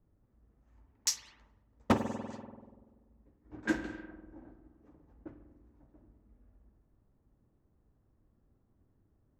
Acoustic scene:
kitchen